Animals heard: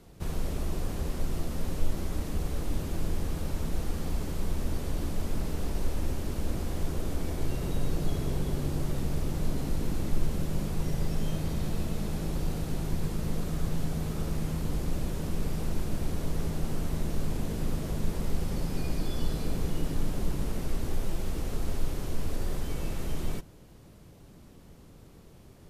Black-throated Green Warbler, Brown Creeper, Hermit Thrush, Yellow-rumped Warbler